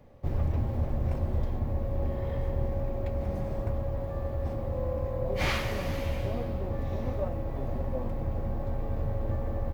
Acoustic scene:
bus